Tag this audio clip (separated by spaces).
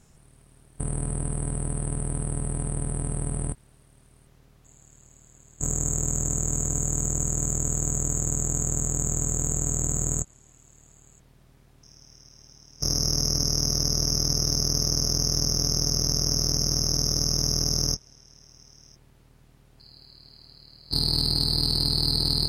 Synthesizer Kulturfabrik